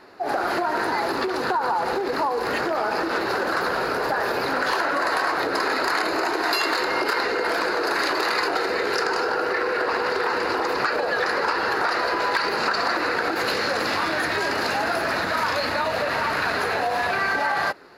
Walking through Chinatown. Mono.I know it looks like it's a mess of clips, but it isn't.
city, chinatown, field-recording